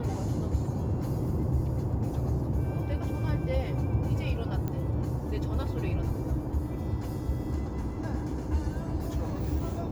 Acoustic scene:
car